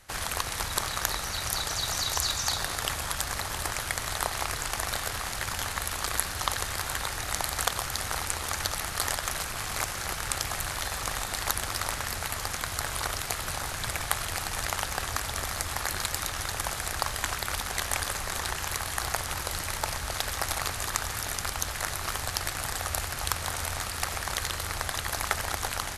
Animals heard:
Ovenbird